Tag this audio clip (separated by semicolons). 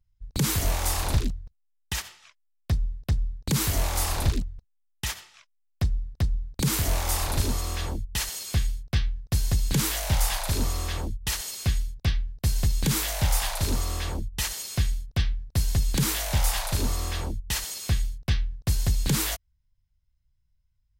BPM; Bass; Jam; EDM; Free; Synth; Wobble; Backing; Grunge; Rock; Techno; Blues; Loops; House; Classic; Music; Traxis; Guitar; Rap; Dubstep; Beats; Keyboards; Dub